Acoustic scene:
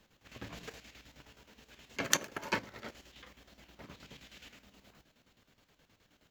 kitchen